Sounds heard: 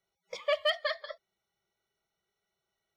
laughter, human voice